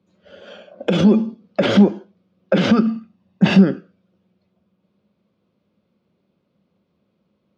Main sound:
sneeze